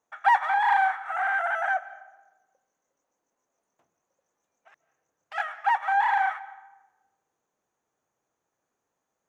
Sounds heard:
chicken and rooster, fowl, livestock and farm animals and working animals, animal